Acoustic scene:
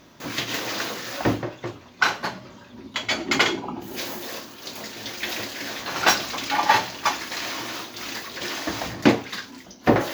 kitchen